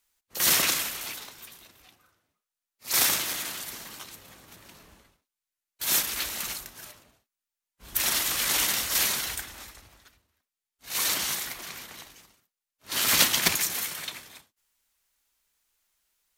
S Amb HittingBushes Mono 02
Hitting some bushes.
Bush, Bushes, Field-Recording, Hit, Leaves, Park, Trees